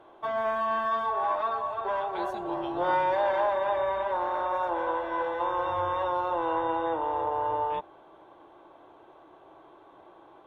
Call to prayer (Khan El Khalili rooftop)
Evening call to prayer recorded from a rooftop cafe in Khan El Khalili, Egypt
El, Khan, mosque